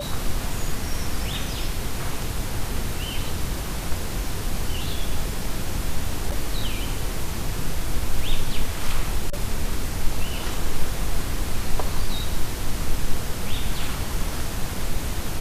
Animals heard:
Blue-headed Vireo, Brown Creeper